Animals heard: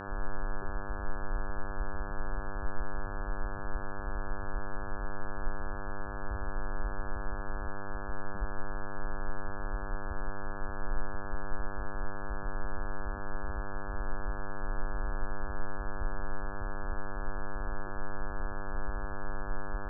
Black-throated Green Warbler, Ovenbird, Yellow-bellied Sapsucker